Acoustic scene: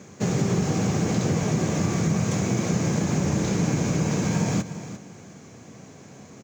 subway